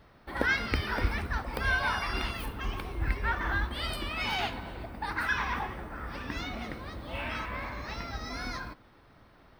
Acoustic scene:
park